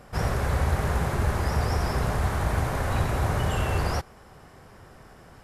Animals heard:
Solitary Sandpiper